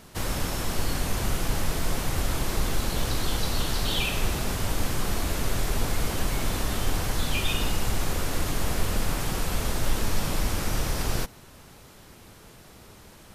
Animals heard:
Black-throated Green Warbler, Ovenbird, Red-eyed Vireo